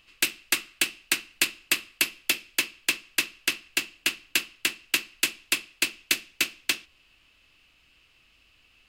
Sense dengeln
sharpening a scythe on an anvil
3d-recording, anvil, binaural, country, country-life, countryside, field-recording, scythe, sharpening, village